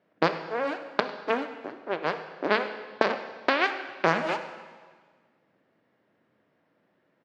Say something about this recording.
Extremelly Farting
Not real fart
Microphone not been harmed (:
fart, smell, people, smelly, bad